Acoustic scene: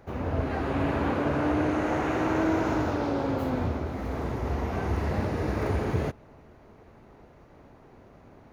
street